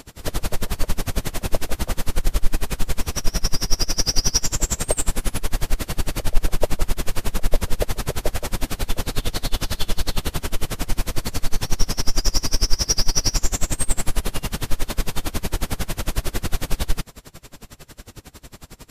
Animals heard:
Blackburnian Warbler, Hermit Thrush, Ovenbird, Yellow-bellied Sapsucker